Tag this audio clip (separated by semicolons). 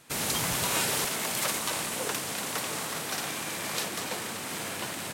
bamboo; creaking; field-recording; forest; nature; squeaking; tree; trees; wind; wood; wooden